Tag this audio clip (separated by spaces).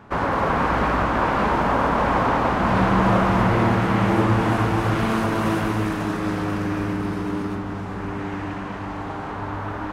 bridge bys don parkway pass subway toronto traffic under valley